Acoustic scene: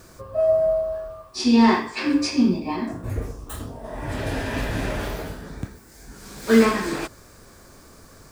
elevator